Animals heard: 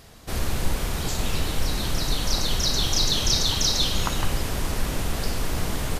Ovenbird